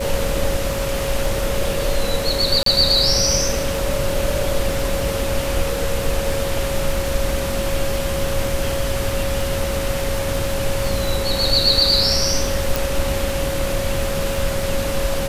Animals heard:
Black-throated Blue Warbler